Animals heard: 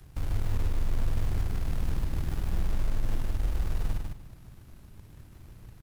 Erckel's Francolin